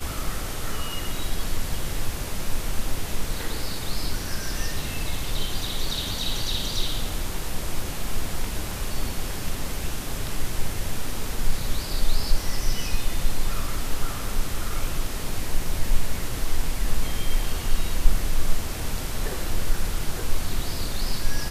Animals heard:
American Crow, Hermit Thrush, Northern Parula, Ovenbird